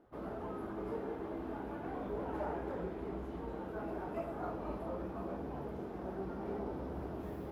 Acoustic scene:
crowded indoor